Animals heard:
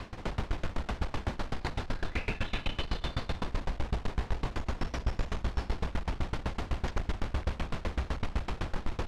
Brown Creeper, Ovenbird, Swainson's Thrush